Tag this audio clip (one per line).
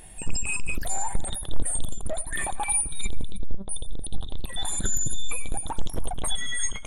hifrequency
sweeps
skewell